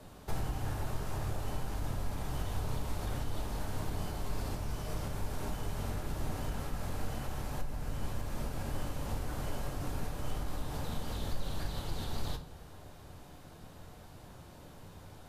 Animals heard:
Northern Parula, Ovenbird, Red-winged Blackbird, Unknown